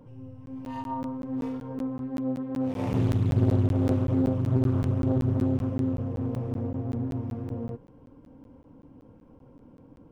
G Minor Chrush 3
Smooth, flowing synth pad sound.